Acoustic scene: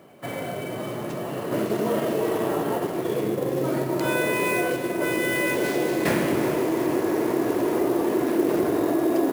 subway station